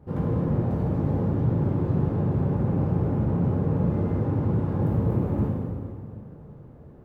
Ambient flight airlines airport
airport, flight